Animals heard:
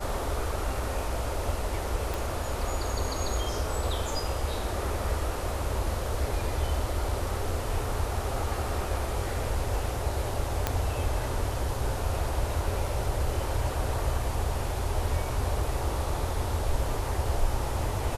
Song Sparrow, Wood Thrush